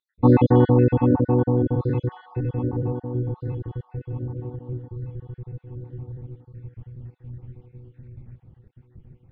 yamaha Bm
More chords recorded with Behringer B1 mic through UBBO2 in my noisy "dining room". File name indicates pitch and chord.
chord, minor, acoustic, guitar, yamaha, multisample